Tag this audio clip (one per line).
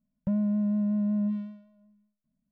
basic-waveform
multisample
reaktor
triangle